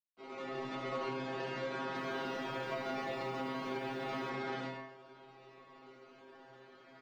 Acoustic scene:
subway